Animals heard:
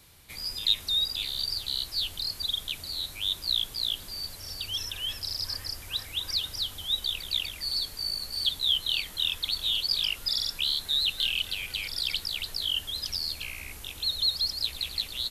Eurasian Skylark